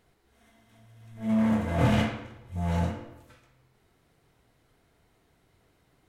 Queneau Grince Chaise Table 03
frottement grincement d'une chaise sur le sol
chair, classroom, desk, drag, dragging, table